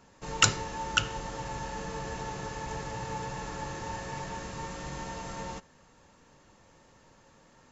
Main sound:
valve